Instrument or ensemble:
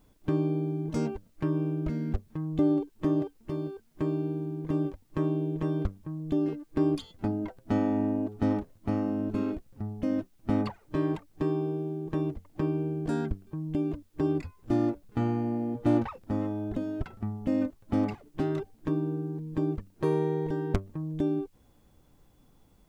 acoustic guitar